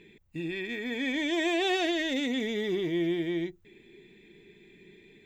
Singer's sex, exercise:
male, scales